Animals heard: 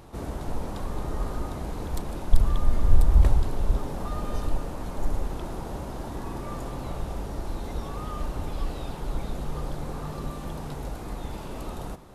Canada Goose, Red-winged Blackbird